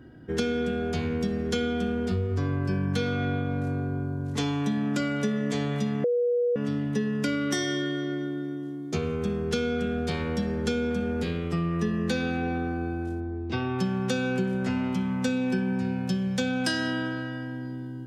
guitar loop 570B 105bpm
loop, guitar, 105bpm